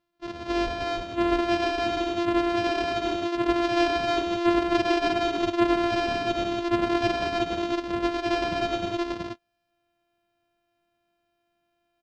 pigeon cooing (filtered) /arrullos de paloma, filtrados.
city, nature, cooing, birds, distortion, field-recording, pigeon